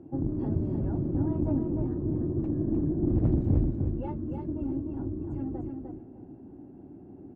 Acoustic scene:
car